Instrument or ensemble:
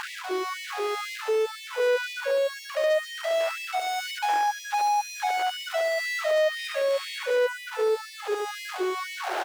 electric guitar